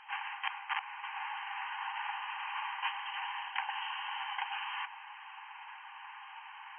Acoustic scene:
street